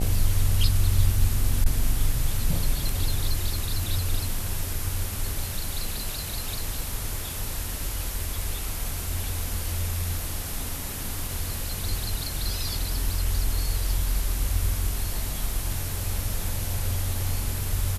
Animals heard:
Hawaii Amakihi, House Finch